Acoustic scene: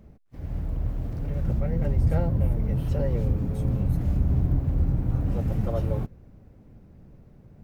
car